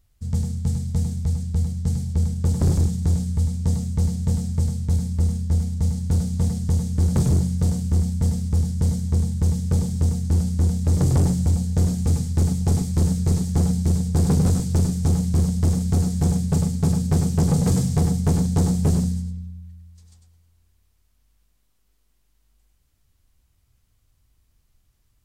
drum fragments music composition toolbox